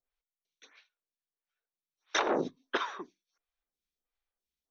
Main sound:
cough